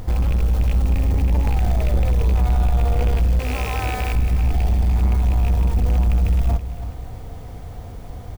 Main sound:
mosquito